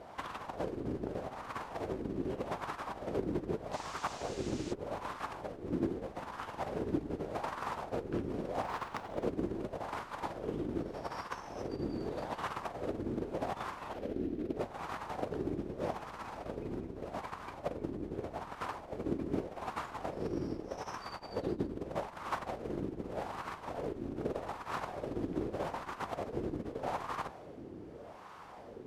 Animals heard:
American Robin, Black-throated Green Warbler